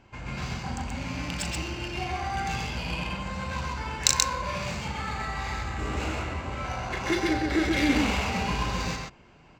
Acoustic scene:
restaurant